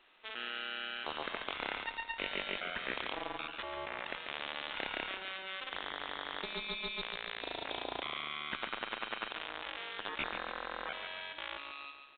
generated with surge synthesizer and a random note generator
thanks for listening to this sound, number 527300